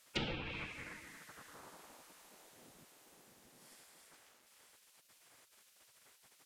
ambix reverb created with a cap gun in a silo recorded in AmbiX on a zoom H3-vr
Reverb, Impulse, B-format, Response, Ambisonic, AmbiX, IR